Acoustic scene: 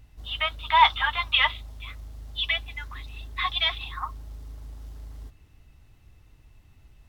car